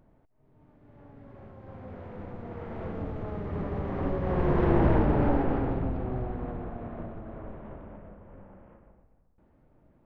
Audio from my new sound effects library - "Abstract Spaceships" - with various spaceship sounds created without using jet plane recordings. Several metal tins were scraped with a violin bow, combined together, and pitch shifted to create this ascending spacecraft sound.
An example of how you might credit is by putting this in the description/credits:
The sound was recorded using a "H6 (XY) Zoom recorder" on 27th January 2018.